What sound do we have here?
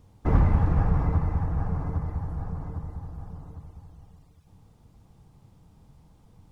Train Crash Simulation
This simulation was created out of screeching, rumbling, train passing by and synthetic additions.
by, locomotive, clatter, rail, pass, super8, train, explosion, rumble, wheels, riding, screech, disaster, simulation, rail-road, rail-way, crash, railway, rattle